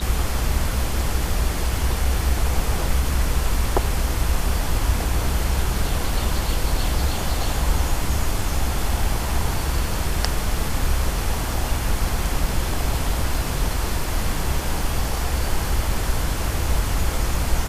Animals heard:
Black-and-white Warbler, Ovenbird